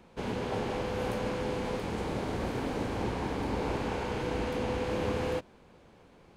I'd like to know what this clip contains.
Japan Tokyo Ueno Train Station Engines Announcements Coughing Sneezing
One of the many field-recordings I made in train stations, on the platforms, and in moving trains, around Tokyo and Chiba prefectures.
October 2016. Most were made during evening or night time. Please browse this pack to listen to more recordings.
railway, footsteps, metro, beeps, rail, announcements, platform, train-station, tube, Tokyo, arrival, departing, subway, field-recording, train-tracks, public-transport, Japan, departure, tram, announcement, train, station, railway-station, transport, train-ride, depart, underground